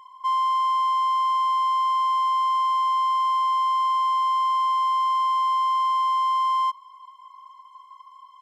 Mopho Dave Smith Instruments Basic Wave Sample - TRIANGLE C5
mopho, instruments